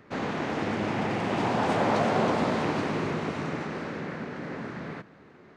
I used two Beyerdynamic MC930s, placed in ORTF fashion on the side of Ventura Blvd one evening. Some nice traffic ambiance.
Recorded with: Beyer MC930, Sound Devices 702t